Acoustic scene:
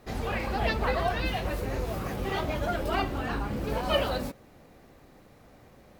street